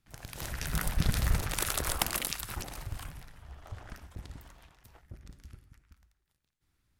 You may want to speed it up some depending on how fast this rocks are crumbling!
dirt, crumbling, rocks, falling, stone, stones, rubble, pebbles, avalanche, boulders